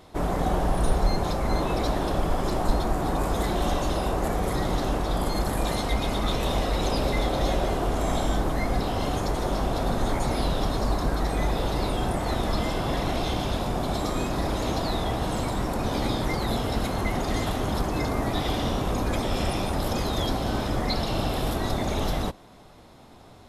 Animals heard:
Brown-headed Cowbird, Common Grackle, unidentified bird